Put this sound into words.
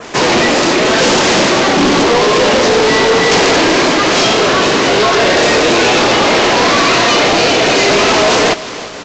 Passenger security screening at San Francisco International Airport (SFO). This recording was captured behind the Terminal 3 TSA checkpoint on July 10, 2008, with a hand-held Nagra ARES-M miniature digital recorder with the clip on XY (green band) microphone. The recording was taken from the same position as the 2006 version; note the sound of the newly-installed "puffer" machine (on the right) being used to screen selected passengers for explosives.